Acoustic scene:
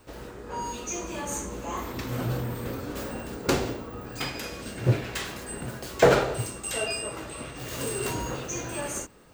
cafe